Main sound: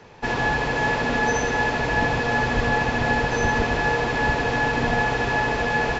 fan